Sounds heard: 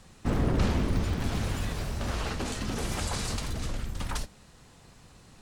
boom, explosion